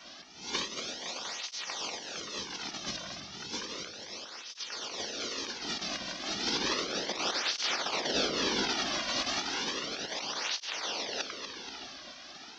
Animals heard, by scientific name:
Thopha saccata